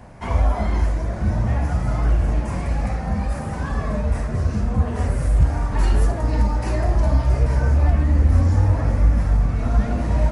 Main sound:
shout